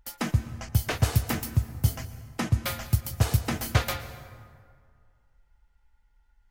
Vexst SoFunky 11OBPM Sans Jungles Snares
A beat with a very funky bassline. Just fooling around more with VEXST's wonderful snares.
beat, funky, loop, mix